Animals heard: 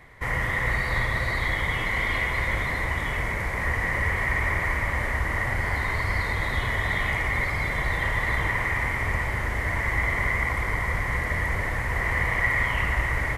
Veery